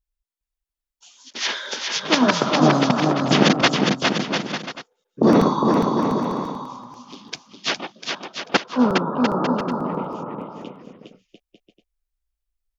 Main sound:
sigh